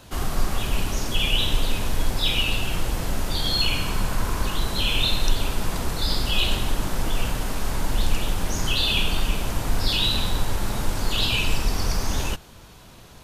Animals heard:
Black-capped Chickadee, Black-throated Blue Warbler, Blackburnian Warbler, Red-eyed Vireo